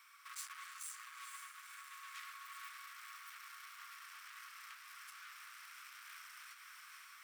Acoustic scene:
subway